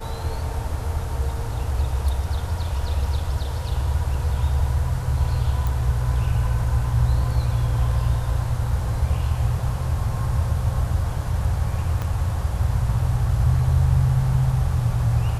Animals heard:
Eastern Wood-Pewee, Ovenbird